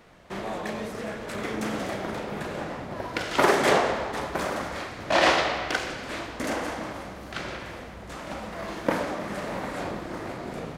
custard-square-with-skateboarders-edited
Stereo recording of about 5 lads skateboarding in a small square (Custard Factory, Birmingham UK). Sound of wheels rumbling and nice meaty thwacks as the lads jump then land. They went around the square and some movement across the stereo image is audible. There is traffic noise from a nearby main road. Some comments and talking between the lads is audible but not clearly articulated. Recorded on a Zoom H2 with the built in front microphones (90 degree nominal separation).
field-recording, skateboarders